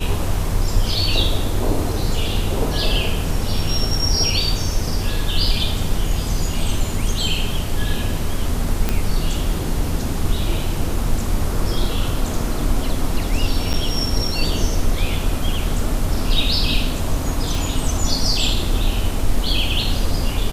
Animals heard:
Black-throated Green Warbler, Blackburnian Warbler, Blue Jay, Ovenbird, Red-eyed Vireo, Rose-breasted Grosbeak